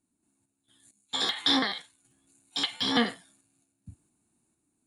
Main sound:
throat clearing